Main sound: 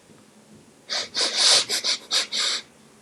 sniff